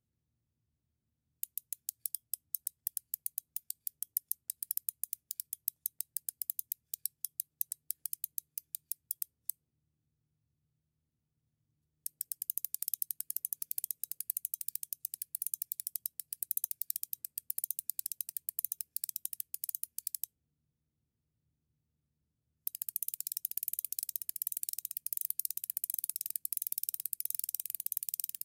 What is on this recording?
machine sound 1 01
A recording of an electric razor my friend and I made for an audio post project